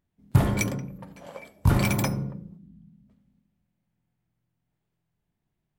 For the 2021 production of Christmas Carol I created an enhance version of Marley knocking. The knock is enhanced with a piano note and a chain.